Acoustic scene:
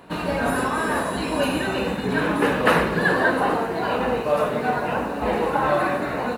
cafe